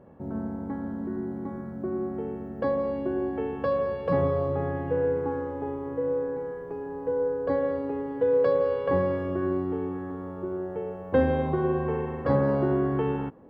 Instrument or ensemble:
solo piano